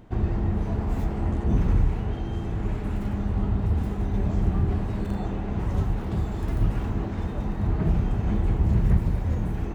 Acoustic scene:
bus